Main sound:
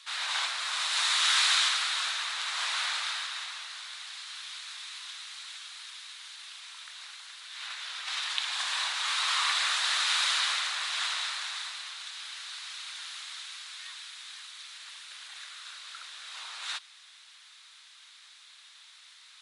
waves